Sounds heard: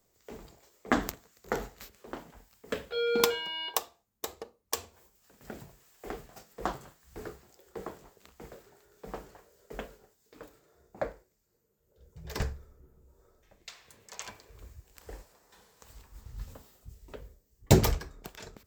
bell ringing, door open close, footsteps, light switch